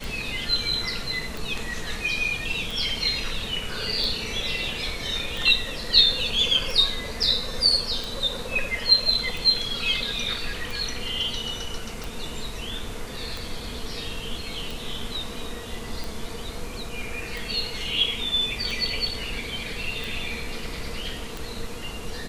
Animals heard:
Apapane, Hawaii Creeper